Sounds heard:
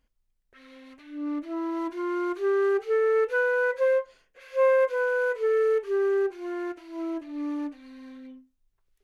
wind instrument and woodwind instrument, musical instrument, music